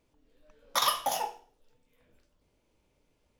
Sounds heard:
cough, respiratory sounds